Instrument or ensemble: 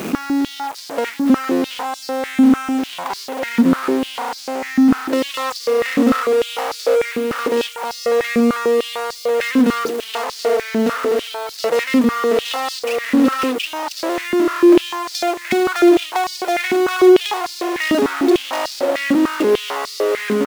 acoustic guitar